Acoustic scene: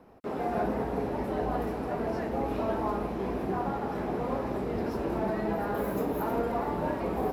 crowded indoor